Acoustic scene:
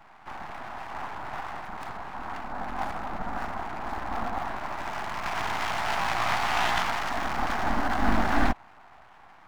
residential area